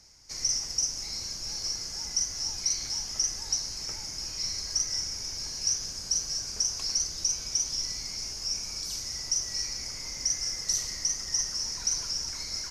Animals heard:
Black-faced Antthrush, Black-tailed Trogon, Dusky-capped Greenlet, Dusky-throated Antshrike, Hauxwell's Thrush, Long-billed Woodcreeper, Thrush-like Wren, Wing-barred Piprites